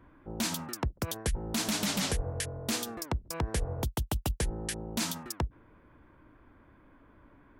Piano drum glitchy hop loop
scratchy catchy piano drum hop loop
transition, loop, drym, scratch, glitch, piano